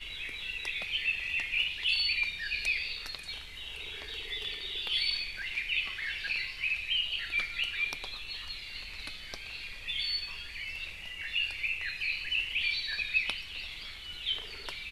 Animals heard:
Hawaii Amakihi, Iiwi, Red-billed Leiothrix